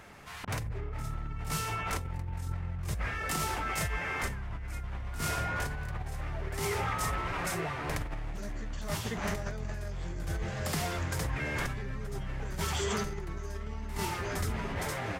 A short clip from one of my Original Compositions.
Equipment used: Audacity, Yamaha Synthesizer, Zoom R8 Portable Studio, Hydrogen and my gronked up brain.
Rap, Original, Dubstep, Traxis, Country, Clips, Music, Beats, House, Blues, Keyboards, Jam, Audio, Electro, Classical, Rock, Synth, Dub, EDM, Guitar, Techno